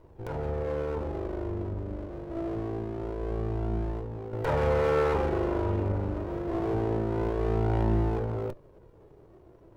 artificial machine noise looped